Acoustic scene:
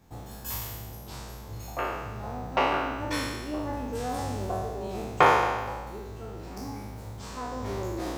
restaurant